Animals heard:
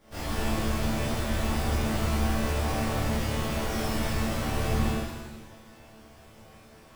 Red-winged Blackbird